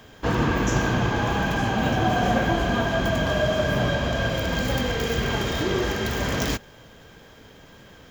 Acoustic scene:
subway station